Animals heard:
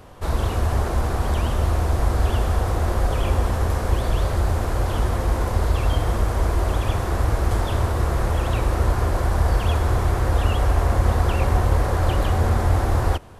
Red-eyed Vireo